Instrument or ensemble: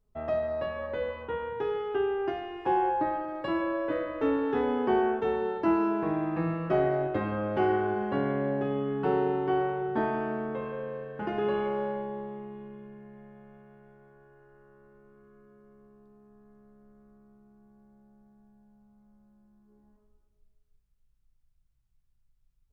solo piano